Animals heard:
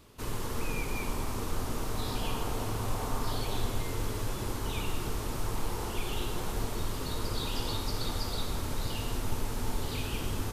Great Crested Flycatcher, Ovenbird, Red-eyed Vireo